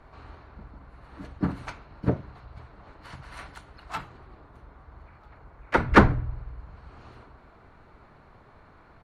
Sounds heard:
door open close, footsteps